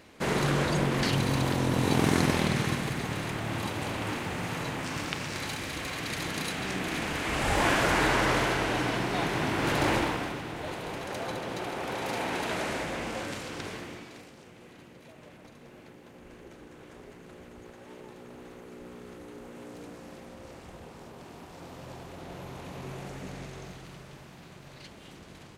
kiembe samaki-07juni-1900-del
A bicycle ride on Kiembe samaki road in the outskirts of Stone Town on Zanzibar. On the 7 June 2006 at 19:00h. I mounted the Sony ECMMS907 microphone on the front of the bike and started recording on my way home in the evening. Recorded on a Sharp MT190H Minidisc.
zanzibar, bicycle, field-recording, street